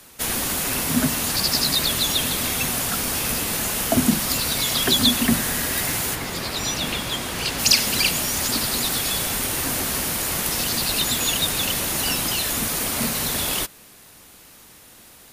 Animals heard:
Red-backed Scrub-Robin, White-browed Sparrow-Weaver